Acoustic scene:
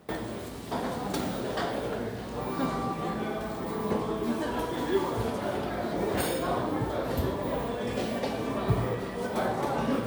cafe